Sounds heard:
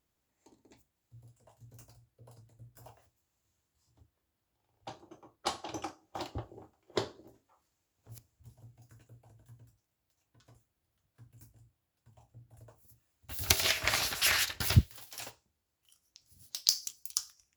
keyboard typing